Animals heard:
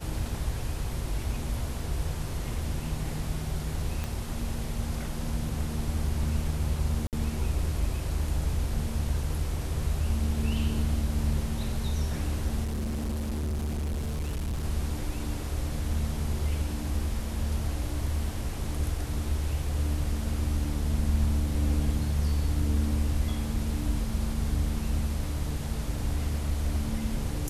Great Crested Flycatcher